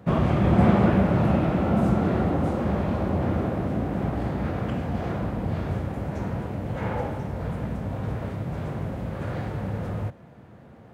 ambience Vienna underground station train leave people walk
Ambience recording of an underground station in Vienna. A train leaves the station and people are walking around.
Recorded with the Zoom H4n.
ambience, atmosphere, field-recording, leave, metro, people, station, subway, train, underground, walk